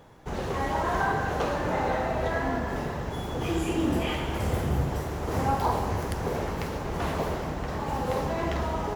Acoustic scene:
subway station